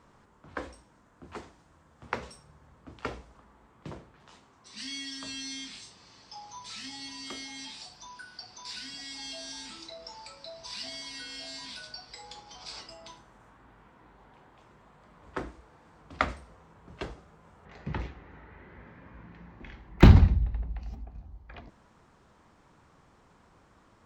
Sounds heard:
footsteps, phone ringing, window open close